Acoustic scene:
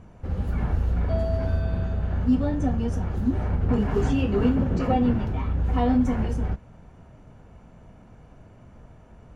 bus